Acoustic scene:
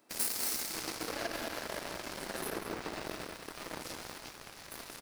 subway station